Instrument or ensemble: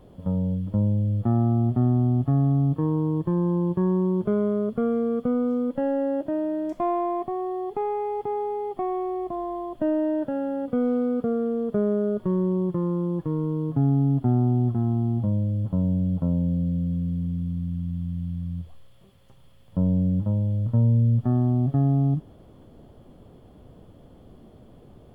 electric guitar